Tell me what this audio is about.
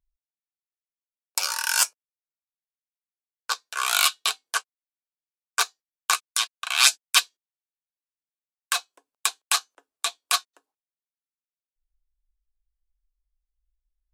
Obviously I'm not a percussionist. These are just a few takes I made with a borrowed plastic guiro. After a few single samples I included a clumsily played "quintillo" rhythm.
GEAR:
Neumann TLM-102
Arturia AUDIOFUSE Interface
Mono